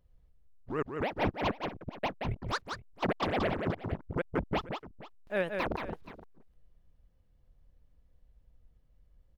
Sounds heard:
scratching (performance technique), musical instrument, music